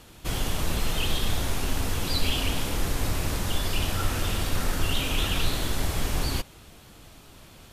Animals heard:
Eastern Wood pewee, Red-eyed Vireo